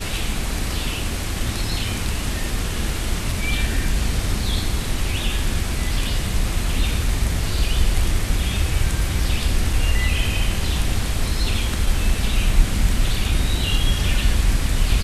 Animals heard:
Red-eyed Vireo, Wood Thrush